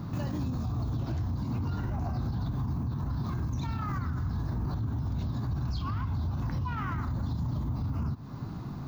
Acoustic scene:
park